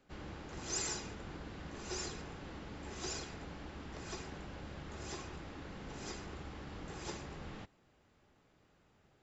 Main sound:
slide rail